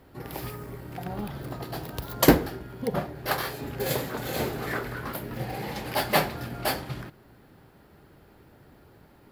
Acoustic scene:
cafe